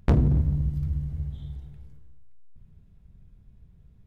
dumpster kick 01
kicking a dumpster
percussion, field-recording